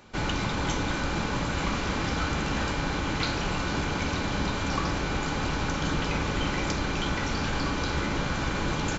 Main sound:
pump